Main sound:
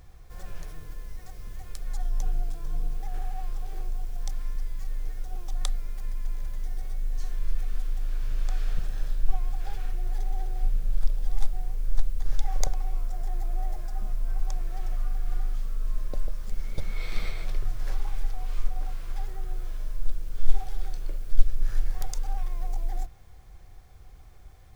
mosquito